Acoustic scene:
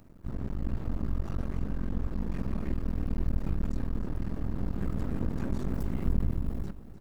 car